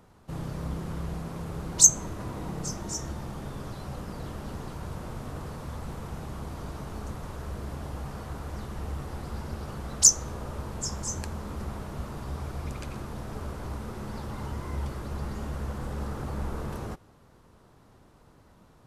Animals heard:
Rufous-capped Warbler